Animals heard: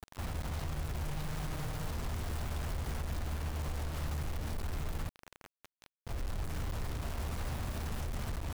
Common Grackle